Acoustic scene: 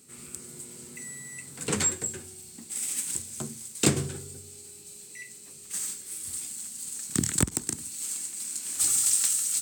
kitchen